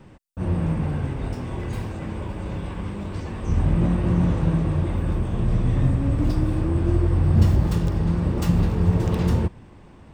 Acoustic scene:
bus